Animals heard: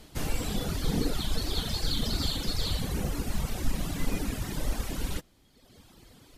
Ovenbird, Wood Thrush